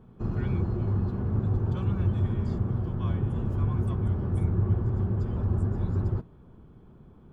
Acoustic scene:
car